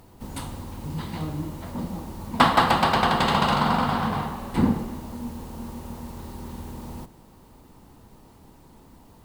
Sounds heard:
door, domestic sounds and home sounds